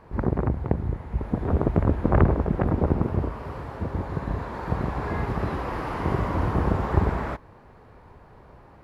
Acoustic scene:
street